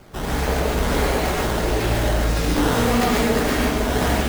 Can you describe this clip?
subway tunnel +train passby bassy NYC, USA
NYC, USA, bassy, passby, subway, train, tunnel